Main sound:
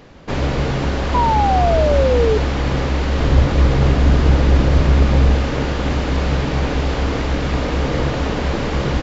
fan